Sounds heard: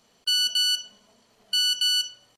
telephone, alarm